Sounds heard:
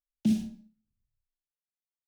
snare drum, drum, percussion, musical instrument, music